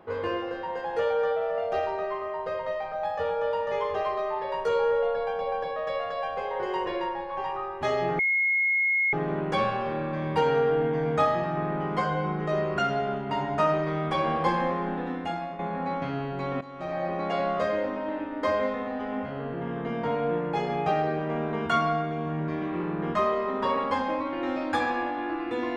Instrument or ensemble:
solo piano